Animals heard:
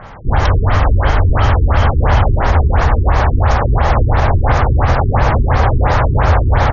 Northern Cardinal